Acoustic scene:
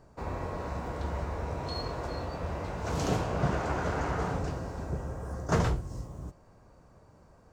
subway